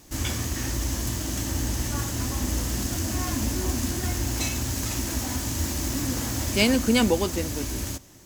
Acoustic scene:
restaurant